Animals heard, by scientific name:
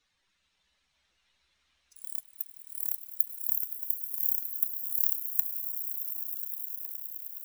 Barbitistes ocskayi